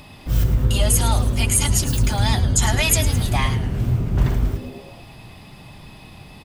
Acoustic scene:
car